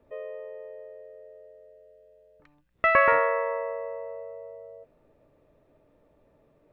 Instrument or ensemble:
electric guitar